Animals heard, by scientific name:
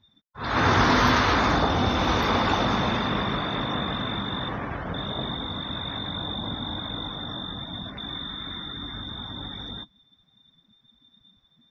Oecanthus dulcisonans